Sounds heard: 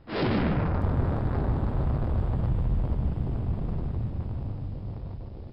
explosion